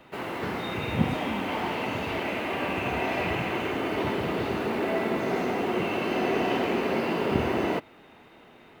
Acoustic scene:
subway station